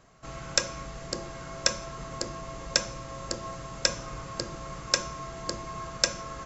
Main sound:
valve